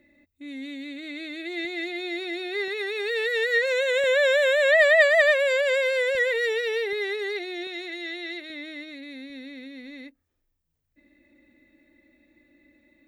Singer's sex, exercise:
female, scales